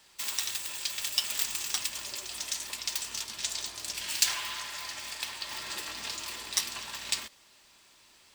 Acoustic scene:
kitchen